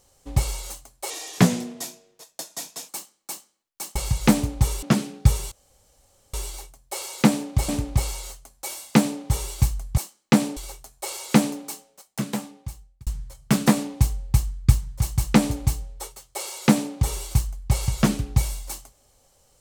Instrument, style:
drum kit, hiphop